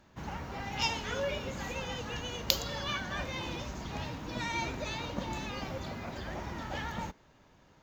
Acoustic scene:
park